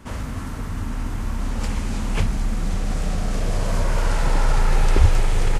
Not sure, baby heartbeat, quiet cat, missed event.